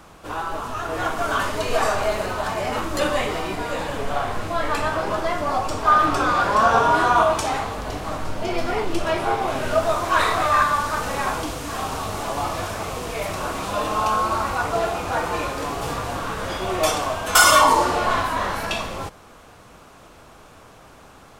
Restaurant amb1
Stereo recording of restaurant ambiance in Hong Kong. The restaurant was busy. The workers were packing the used chopsticks, spoons and bowls into a big plastic bucket. Hong Kong people love to stay and chat in restaurants after meals. Recorded on an iPod Touch 2nd generation using Retro Recorder with Alesis ProTrack.